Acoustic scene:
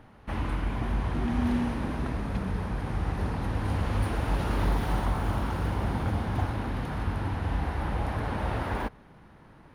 street